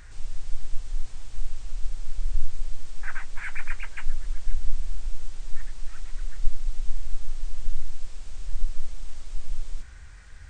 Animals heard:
Band-rumped Storm-Petrel